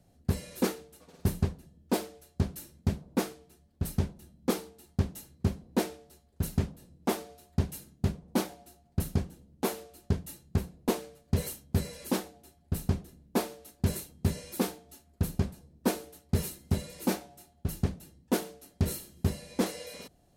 Drums Funk Groove 3
Funky, groovy drum beat I recorded at home.
Recorded with Presonus Firebox & Samson C01.